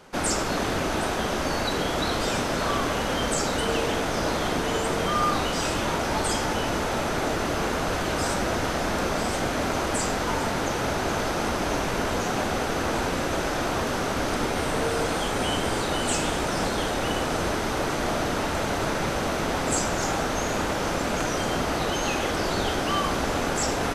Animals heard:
Rufous-breasted Wren, Rufous-capped Warbler